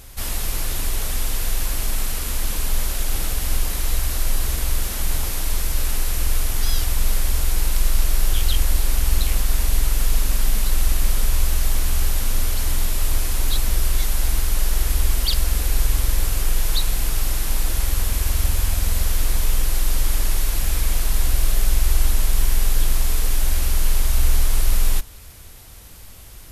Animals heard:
Eurasian Skylark, Hawaii Amakihi, House Finch